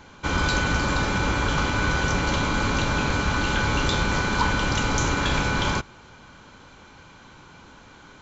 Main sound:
pump